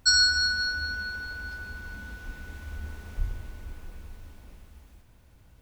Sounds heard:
doorbell, door, domestic sounds and home sounds, alarm